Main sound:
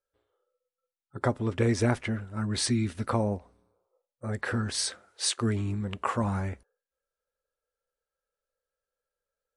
speech